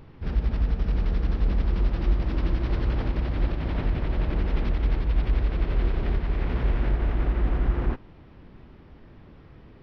Approaching helicopter mp.3
Designed Cinematic Library FX
helicopter, Approaching, FX